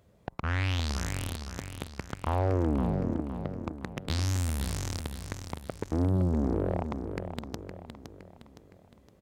bass stretch 1
Raw analog Bass stretch sounds, oscillating goodness, from my Moog Little Phatty + the CP-251 voltage attenuator plugged into the pitch cv control
bass, analog, stretch, synth